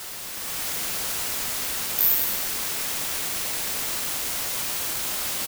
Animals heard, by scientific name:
Isophya plevnensis